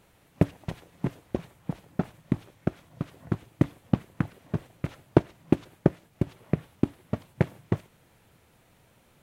light footsteps on carpet walk
Sounds of walking on a carpet